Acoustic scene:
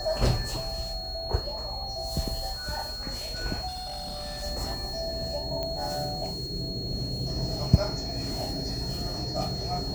elevator